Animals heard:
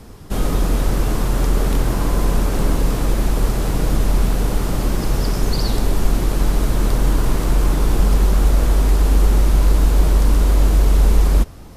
Hermit Thrush, Magnolia Warbler